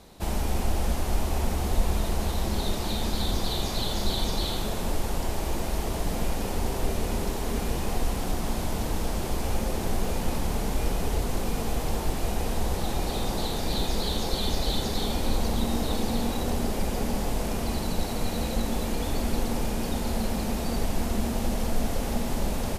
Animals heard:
Ovenbird, Red-breasted Nuthatch, Winter Wren